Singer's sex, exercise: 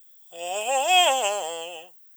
male, arpeggios